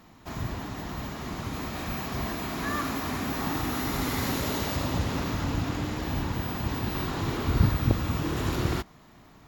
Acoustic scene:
street